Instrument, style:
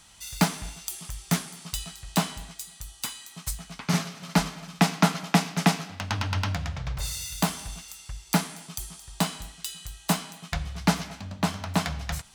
drum kit, rock